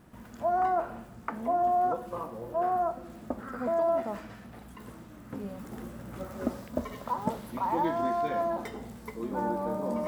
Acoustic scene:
restaurant